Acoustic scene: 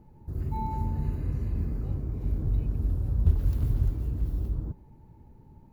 car